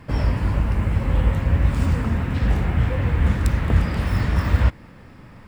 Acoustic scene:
residential area